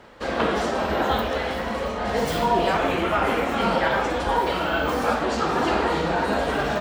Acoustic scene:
crowded indoor